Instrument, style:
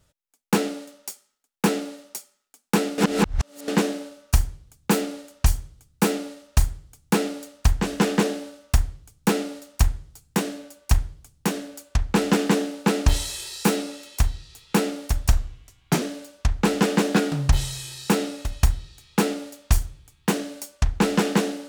drum kit, rock